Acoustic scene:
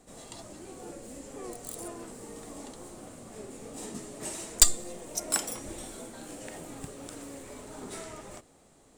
restaurant